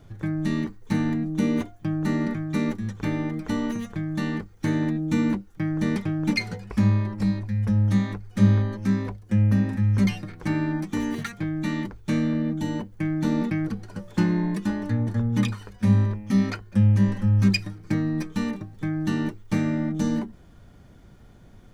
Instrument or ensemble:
acoustic guitar